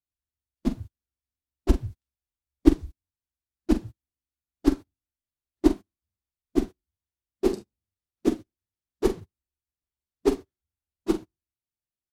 Centimeter diameter wooden dowel whistle through air.